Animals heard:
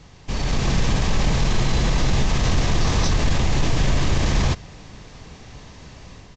Black-throated Green Warbler